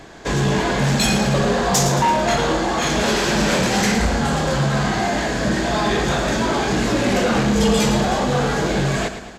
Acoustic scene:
crowded indoor